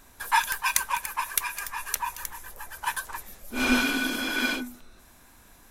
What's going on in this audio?
Soundscape GWAEtoy randombyBjorn
First soundscape crafted and edited mixing sounds from Switzerland, Athens and Gent